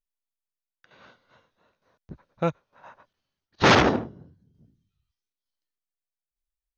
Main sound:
sneeze